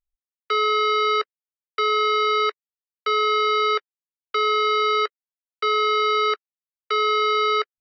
A clone of the Simplex QE90 warning tone, popular in Australian emergency systems. This one means stop what you're doing and pay attention!
Made in software with some speaker modelling for a theatre show
warning, tone, australia, evacutation, emergency